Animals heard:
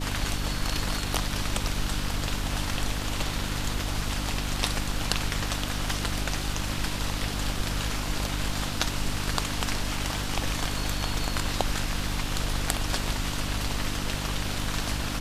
Black-throated Green Warbler